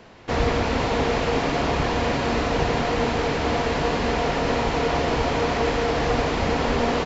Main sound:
fan